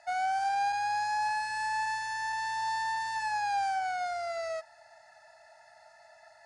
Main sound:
crying